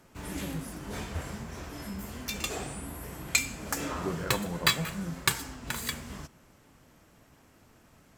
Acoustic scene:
restaurant